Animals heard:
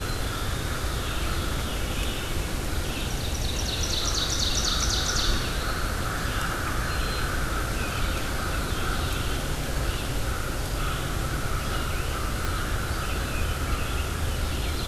American Crow, Ovenbird, Red-eyed Vireo, Veery